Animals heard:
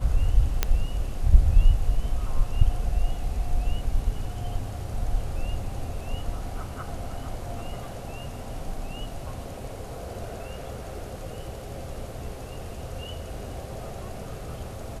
Canada Goose